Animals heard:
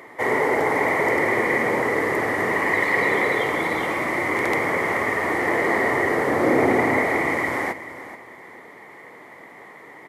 Veery